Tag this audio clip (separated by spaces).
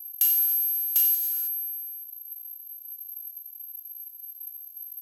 hits hammertone drums a oneshot beatz than higher glitch distorted 505 bent circuit